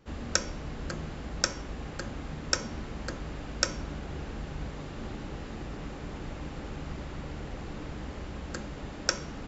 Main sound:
valve